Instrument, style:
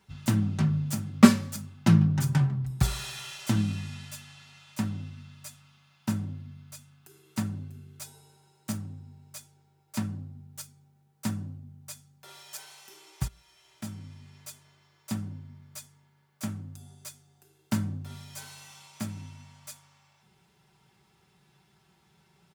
drum kit, rock